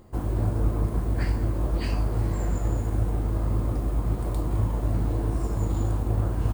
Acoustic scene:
park